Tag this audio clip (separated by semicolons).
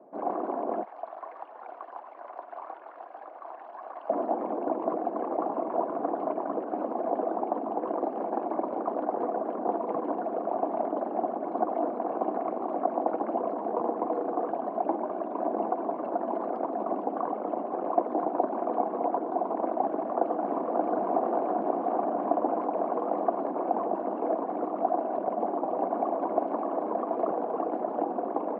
ambient; stream; flowing; forest; flow; relaxing; water; nature; brook; river; field-recording; creek; babbling; trickle; soundscape